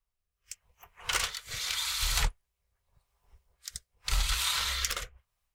CD Holder Open and Close
Opening and closing my PC cd holder.
tray, open, close, cd, computer, holder, high-quality, pc